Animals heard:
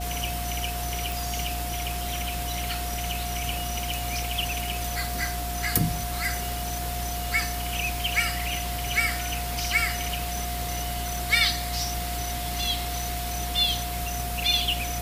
Red-fronted Barbet, White-bellied Go-away-bird